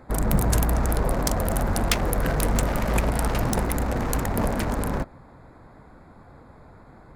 Street Scene - After The Rain - Pedestrian & Raindrops
Recorded with a - Zoom 4n pro - (during and) after the rain in the middle of the city.
ambience, field-recording, noise, city, sound, ambient, traffic, street, people, soundscape